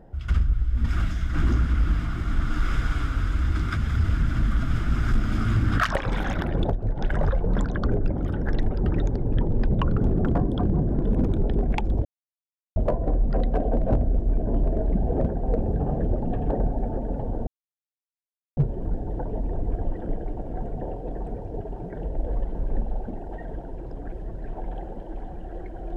A quite epic sound of drowning or diving, when a helicopter replica submerges under water.
underwater, diver, undersea, aquatic, liquid, submerging, swimming, ship, sea, diving, water, swimmer, navy